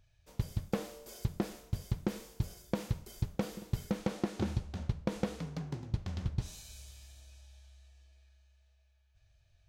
bpm 90 rock drum fill